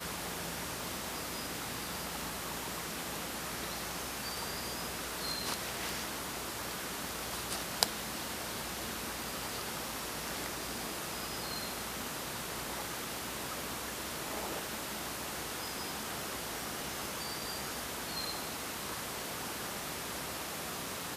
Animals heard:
Black-throated Green Warbler, Hermit Thrush